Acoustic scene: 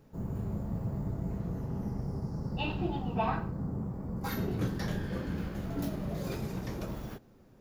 elevator